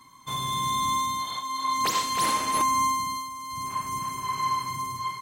starObject ToneSplendur
Careless asteroid whispers in the dark (of space).
sound-design, experimental, sfx, sci-fi, atonal, space, abstract, resonant, synth, fx, effect, sound-effect